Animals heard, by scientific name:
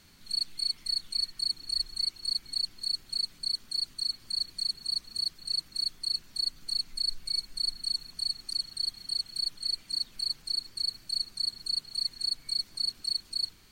Gryllus campestris